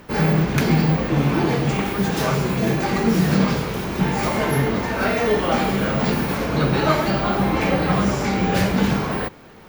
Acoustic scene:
cafe